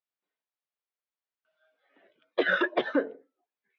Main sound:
cough